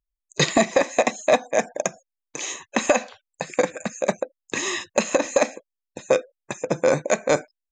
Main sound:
laughter